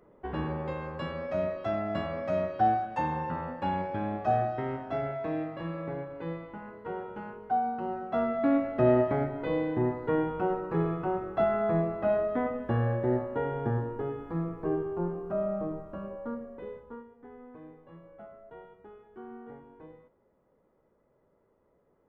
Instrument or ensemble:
solo piano